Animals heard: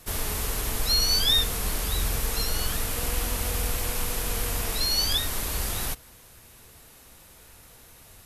Hawaii Amakihi